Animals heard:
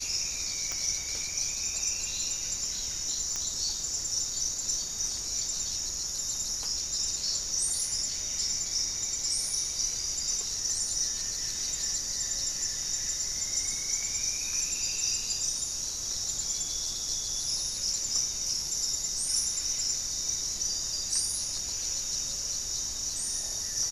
Buff-breasted Wren, Goeldi's Antbird, Paradise Tanager, Plumbeous Antbird, Striped Woodcreeper, unidentified bird